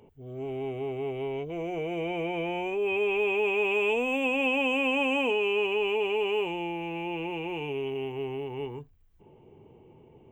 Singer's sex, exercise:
male, arpeggios